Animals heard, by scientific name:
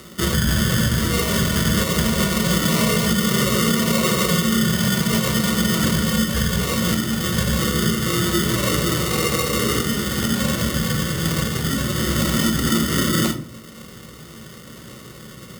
Tettigettalna argentata